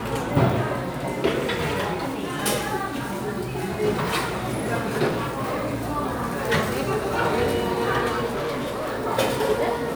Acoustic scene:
crowded indoor